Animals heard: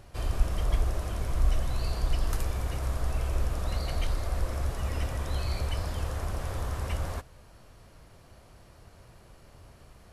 Eastern Phoebe, Red-winged Blackbird